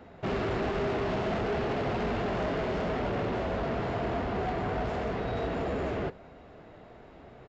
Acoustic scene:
subway station